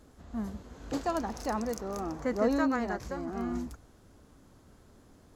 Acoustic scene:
crowded indoor